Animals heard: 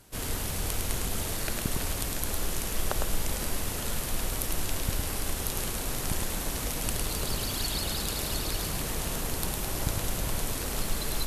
Hawaii Amakihi